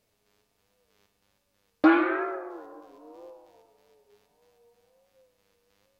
I took a metal pan and put some water in it. I used a med. hard felt timpani mallet and used a TASCAM DR-40 recorder. Thanks.
Experimental, Percussion, Water